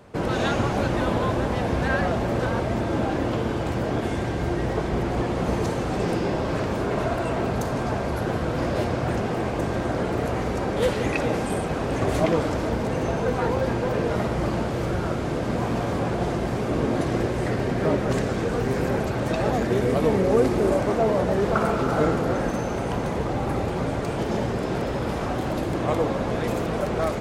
AMB MERCADO PUBLICO 1 porto alegre brasil
alegre, ambience, market, porto, public